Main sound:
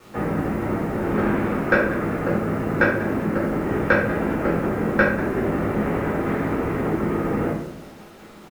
valve